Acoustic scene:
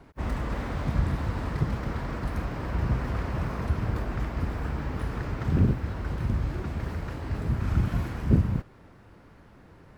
street